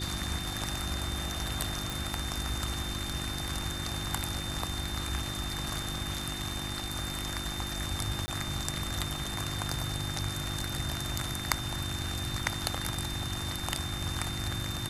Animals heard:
Ovenbird